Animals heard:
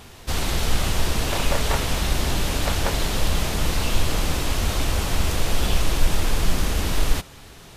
Red-eyed Vireo